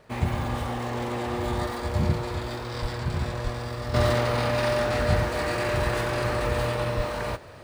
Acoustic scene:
residential area